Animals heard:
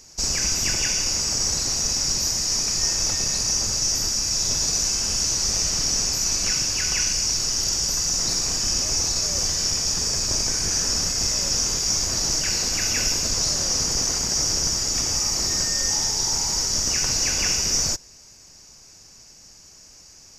Buff-breasted Wren, Cinereous Tinamou